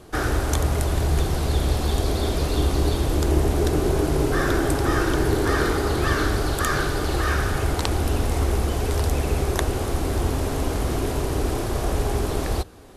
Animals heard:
American Crow, Ovenbird